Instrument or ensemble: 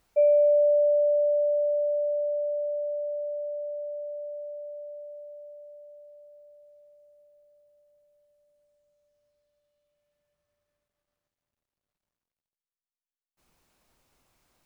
vibraphone